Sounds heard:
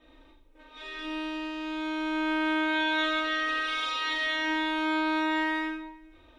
bowed string instrument, musical instrument, music